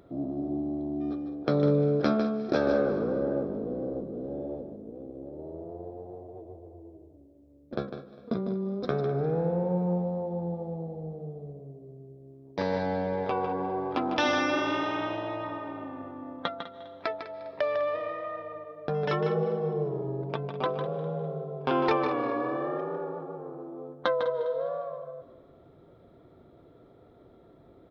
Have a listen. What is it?
Clean type of heavy reverb sound. The notes start off fast and almost surf rock like then in the middle just a bunch of random bendy/vibrato/tremolo noise which would probably work for some background noise. Chop this one up to your hearts desire.